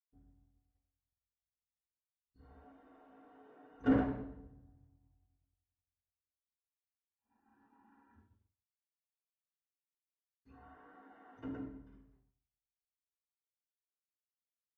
Water Hammer 01
Short water hammer from my kitchen sink. Mic was placed under the bathroom sink to give a distant perspective.
CAD E100S > Marantz PMD661.